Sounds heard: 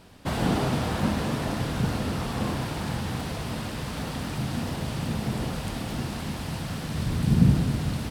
thunder, rain, water, thunderstorm